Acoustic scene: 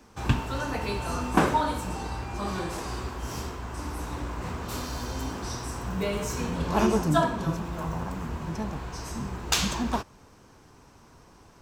restaurant